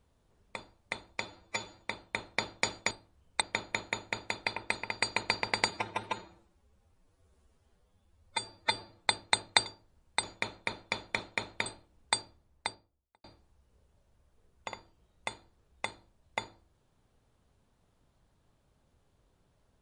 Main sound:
hammer